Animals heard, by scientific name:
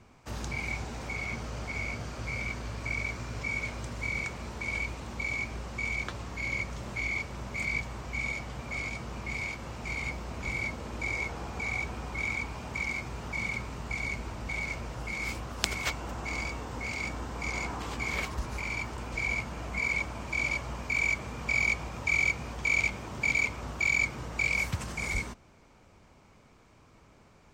Oecanthus rileyi